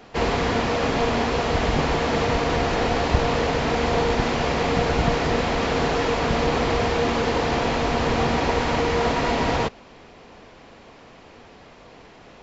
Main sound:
fan